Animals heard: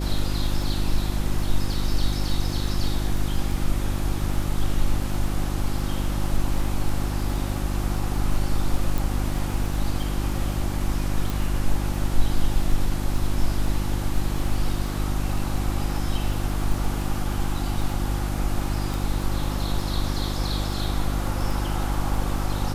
Ovenbird, Red-eyed Vireo